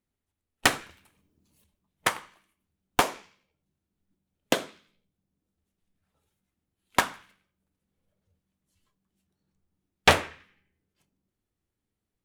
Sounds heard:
hands